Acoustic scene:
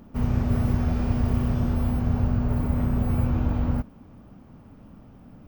bus